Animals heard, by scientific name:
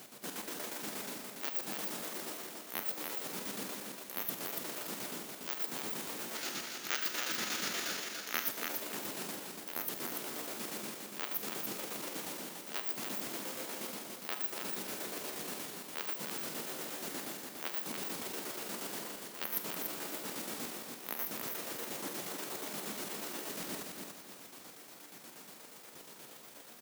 Isophya clara